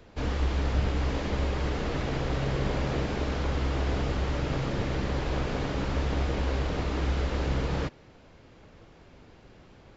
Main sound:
fan